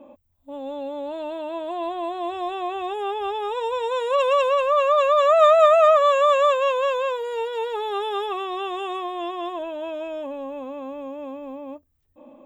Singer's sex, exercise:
female, scales